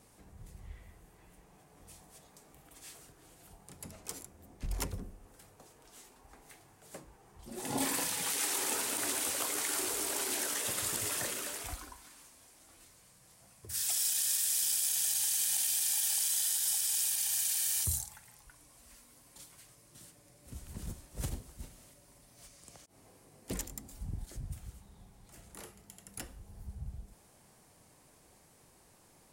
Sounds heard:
door open close, footsteps, running water, toilet flushing